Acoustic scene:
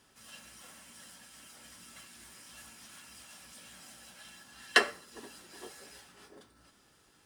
kitchen